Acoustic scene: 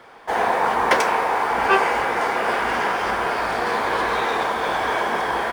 street